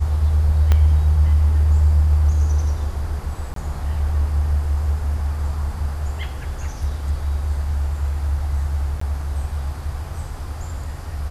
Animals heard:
American Robin, Black-capped Chickadee